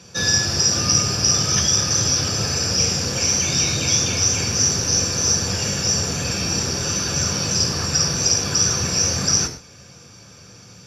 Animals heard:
Piratic Flycatcher, Thrush-like Wren, Undulated Tinamou, White-winged Becard, unidentified bird